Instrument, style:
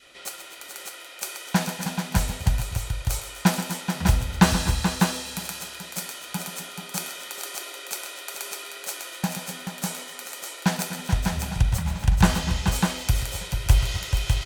drum kit, jazz